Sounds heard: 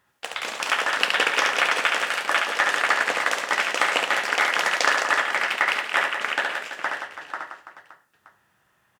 applause, crowd, human group actions